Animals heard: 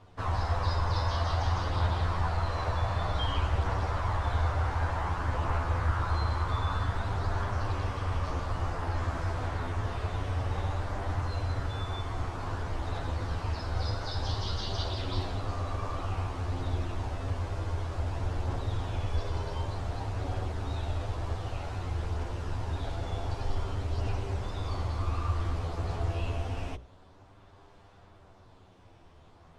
American Goldfinch, Black-capped Chickadee, Great Crested Flycatcher, Northern Waterthrush, Yellow-throated Vireo, unidentified bird